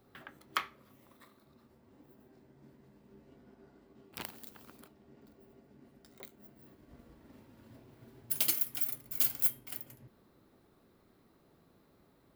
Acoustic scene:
kitchen